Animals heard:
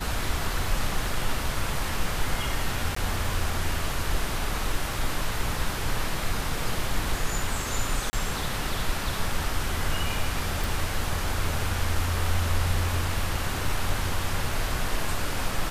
Blackburnian Warbler, Ovenbird